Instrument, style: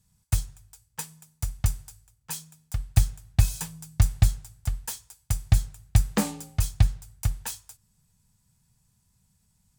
drum kit, rock